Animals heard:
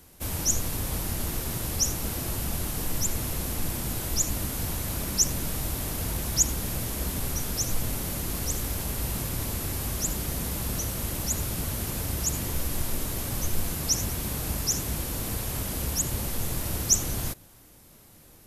White-crowned Sparrow